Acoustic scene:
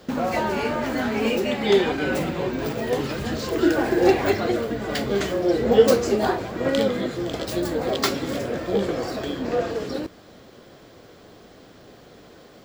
park